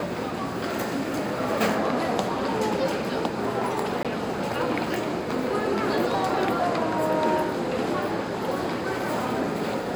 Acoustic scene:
crowded indoor